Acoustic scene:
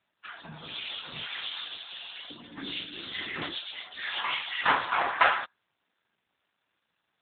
restroom